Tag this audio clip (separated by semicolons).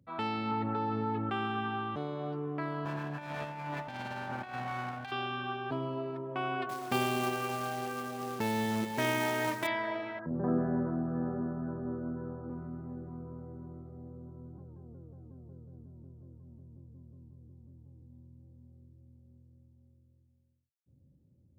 CLASSICAL; ELECTRIC; GUITAR